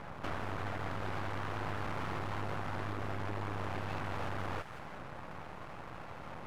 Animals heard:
Tufted Titmouse